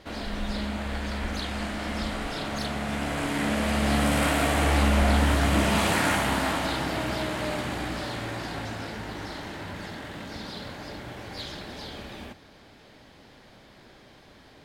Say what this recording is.
Alanis - Calle Bancos
Date: February 24th, 2013
The sound of one of the main streets in Alanis (Sevilla, Spain) in a sunny winter morning.
Gear: Zoom H4N, windscreen
Fecha: 23 de febrero de 2013
El sonido de una de las calles principales de Alanís (Sevilla, España9 una soleada mañana de invierno.
Equipo: Zoom H4N, antiviento
cars, calle, field-recording, Sevilla, birds, street, traffic, pajaros, pueblo, coches, Alanis, Spain, village, grabacion-de-campo, trafico, Espana